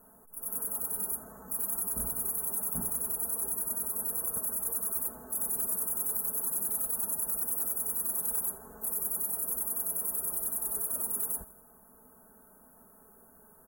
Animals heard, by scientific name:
Tettigonia viridissima